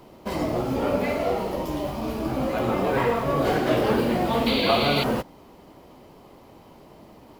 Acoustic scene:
crowded indoor